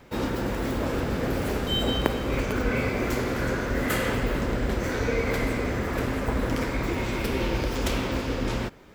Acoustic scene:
subway station